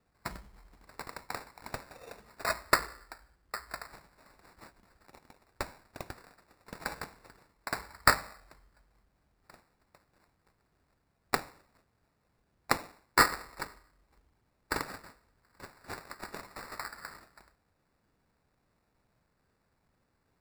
Various sounds with ice cubes.
ice-sounds, ice-cubes, ice